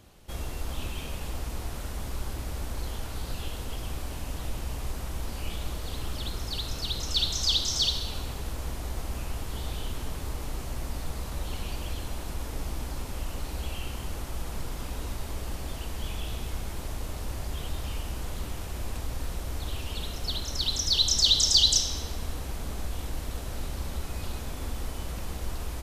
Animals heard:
Hermit Thrush, Ovenbird, Red-eyed Vireo, Scarlet Tanager